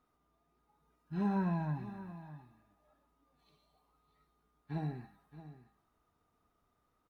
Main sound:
sigh